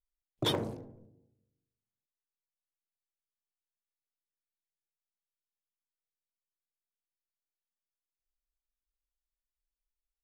42 hn duckexplodes
Duck explodes. Made with a paper cup, liquid in a bottle and fake duck sound.
explosion, cartoon, duck